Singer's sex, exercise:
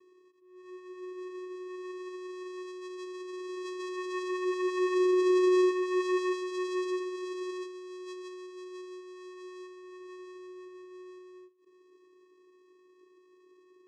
female, scales